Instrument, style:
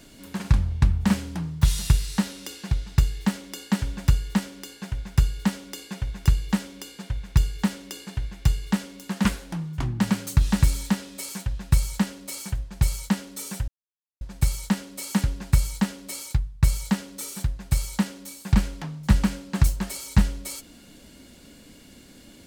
drum kit, jazz